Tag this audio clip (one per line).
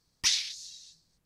beatbox
bfj2
crash
cymbal
dare-19
hit